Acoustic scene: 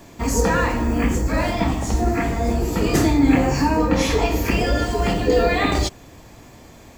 crowded indoor